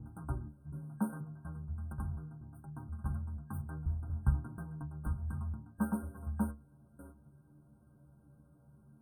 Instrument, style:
drum kit, rock